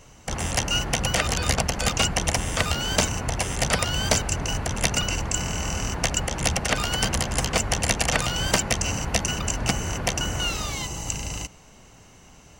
Mac iBook G3's cdrom working and producing various sound including some air noise from the spinning CD. Recorded very close to the cdrom with Rode NT1000 condensor microphone through TLAudio Fat2 tube preamp through RME Hammerfall DSP audio interface.
computer, fan, mac